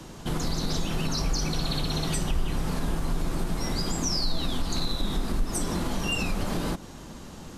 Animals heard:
Rufous-collared Sparrow